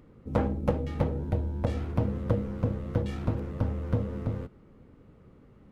I want honor the cherokee tribe with this short sound, which you may also call music.
cherokee, natives, USA